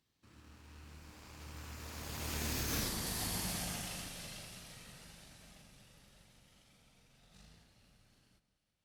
Semi without trailer
Recorded the 20th of January, 2020 in Las Vegas, NV on a Tascam DR-05x internal mics.
A semi truck without a trailer was passing by as I started the recording.
automobile, truck